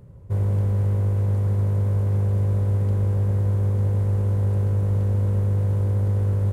Sound of power station.